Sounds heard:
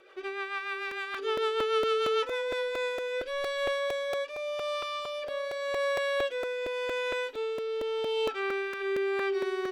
bowed string instrument, musical instrument, music